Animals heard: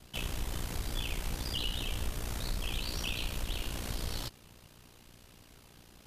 Ovenbird, Red-eyed Vireo